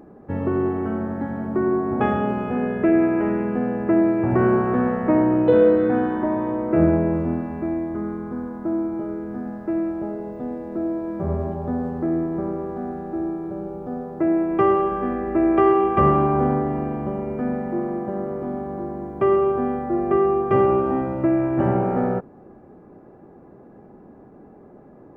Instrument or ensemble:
solo piano